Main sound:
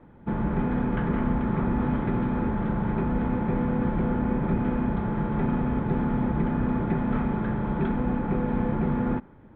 slide rail